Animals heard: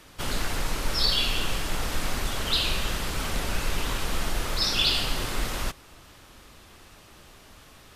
Red-eyed Vireo